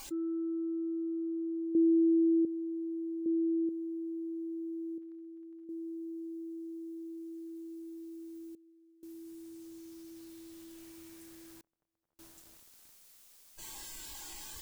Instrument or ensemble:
vibraphone